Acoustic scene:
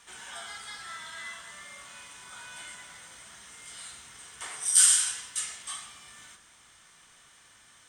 cafe